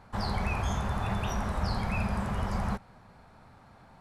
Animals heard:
Gray Catbird